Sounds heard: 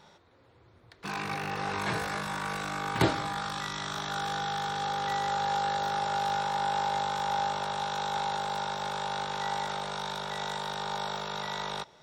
coffee machine, microwave